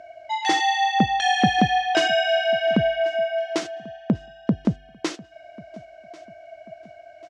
GARAGEBAND LOOP 002
Loops from clippings of songs I made in GarageBand. This one is slow and has bells with a beat.